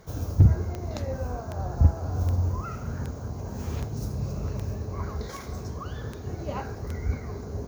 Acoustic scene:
park